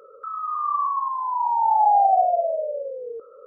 GARCIA Marleen 2014 2015 FallingOverTheEarth
HOW I DID IT?
Generate a whistle sound (sinus) starting at 440hz finishing at 1320hz (logarythmic interpolation /3 seconds)
Use reverberation effect (Room size 96 ; Reverberance 50; Damping 50 ; Tone Low 100 ; Tone Hight 100 ; Stereo Widht 100 ; all other at 0)
Use the level tool
Inverse sense.
HOW CAN I DESCRIBE IT? (French)----------------------
// Typologie (Cf. Pierre Schaeffer) :
X (Continu complexe) + V ( continu Varié)
// Morphologie (Cf. Pierre Schaeffer) :
1- Masse:
- Son seul complexe
2- Timbre harmonique:
acide, spacial
3- Grain:
lisse
4- Allure:
Le son comporte un vibrato
5- Dynamique :
Attaque en entrée et descente progressive
6- Profil mélodique:
Variations serpentines
7- Profil de masse
Site :
1 son descendant
Calibre :
RAS
falling, meteors, ovni